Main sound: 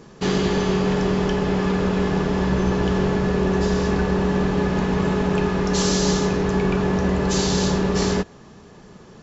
pump